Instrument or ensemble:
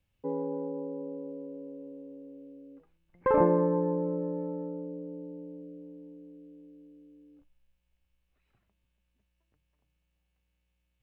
electric guitar